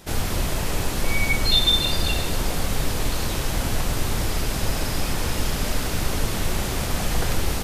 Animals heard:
Hermit Thrush, Pine Warbler